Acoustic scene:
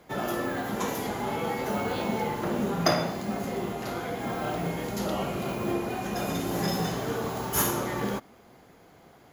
cafe